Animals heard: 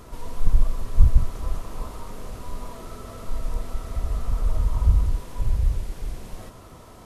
Canada Goose